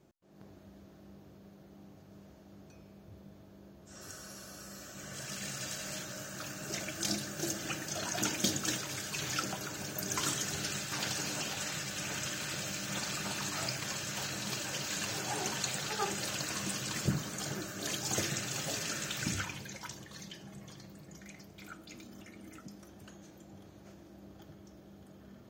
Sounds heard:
running water